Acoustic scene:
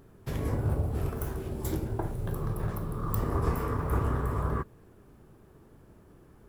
elevator